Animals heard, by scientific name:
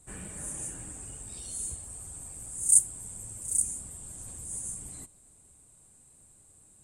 Aleeta curvicosta